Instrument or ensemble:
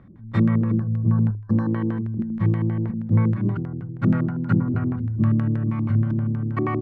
acoustic guitar